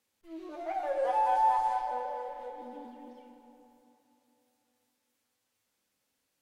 A synthesised flute sample - really an attempt to emulate the fantastic native flute samples by freesounder kerri. Of course these synth versions do not compare to kerri's beautiful sounds but do come quite close to a realistic flute sound. The hard parts were getting the vibrato right and mixing a realistic amount of the flute's characteristic " breathiness". From my Emulated instruments sample pack.